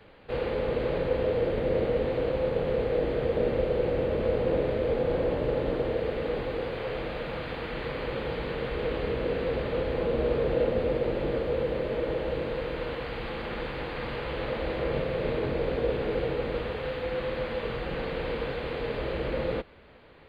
Drone loop made using sample from KiwiSDR